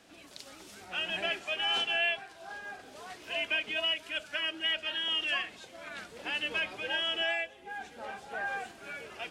Two vendors at a market stall in Doncaster, South Yorkshire, shouting about offers with bananas and strawberries. Male voice. 4th-gen-ipod touch, edited with Audacity
strawberries, banana, market, market-day, male, town, sale, doncaster, bananas, stall, vendor, field-recording, offer, strawberry, people, ambience, announcement, voice, fruit